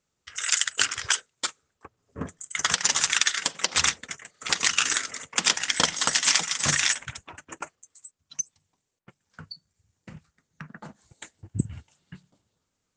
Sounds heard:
keychain